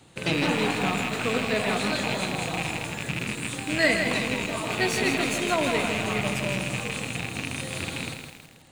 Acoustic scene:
crowded indoor